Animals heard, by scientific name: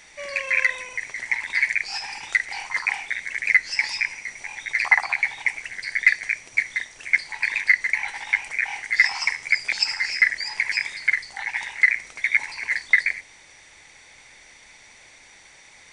Boana raniceps, Dendropsophus minutus, Dendropsophus nanus, Physalaemus albonotatus